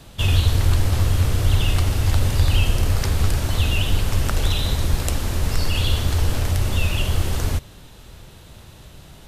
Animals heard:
Red-eyed Vireo